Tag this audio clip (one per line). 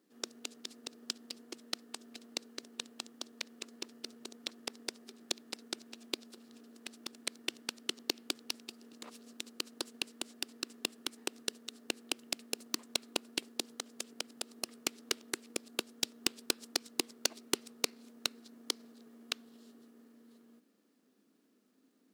beating-off
masturbating
jerking-off
masturbation